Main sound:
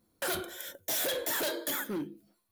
sigh